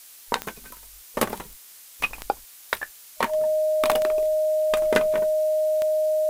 Throwing small wood pieces
Me throwing small wooden pieces. Recorded with Tascam DR-05
plank, fall, wooden, lath, hit, falling, throwing, hitting, firewood, slat, wood, throw, slash, tree, stick, small